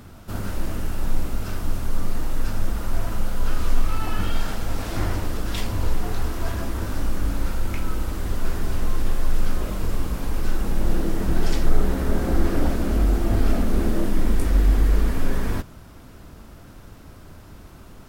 indoors ambient room tone 1
indoors, room, tone, ambient